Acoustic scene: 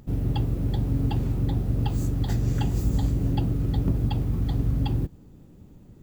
car